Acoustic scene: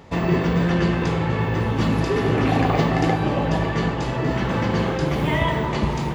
cafe